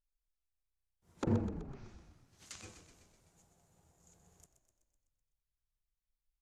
Letterbox clang
The abrupt metal slam of a spring-loaded mailbox.
slam, metal, letterbox